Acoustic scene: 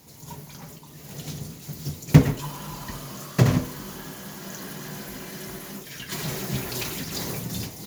kitchen